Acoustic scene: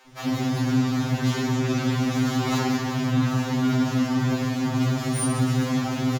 subway station